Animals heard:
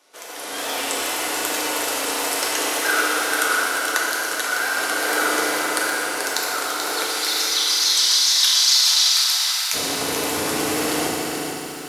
American Crow, Ovenbird